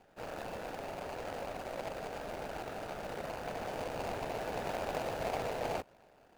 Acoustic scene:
subway station